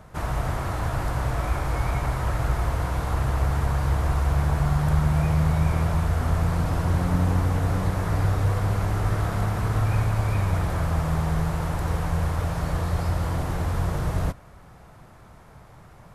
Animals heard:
Tufted Titmouse